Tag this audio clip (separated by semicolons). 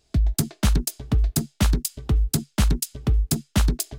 tribal; loop